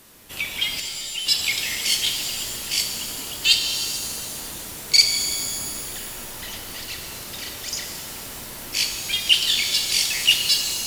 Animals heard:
Fork-tailed Drongo, White-browed Sparrow-Weaver